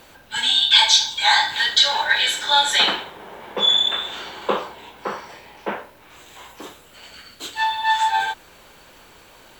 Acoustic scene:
elevator